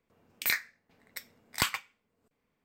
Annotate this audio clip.
Soda can being opened
can, open, soda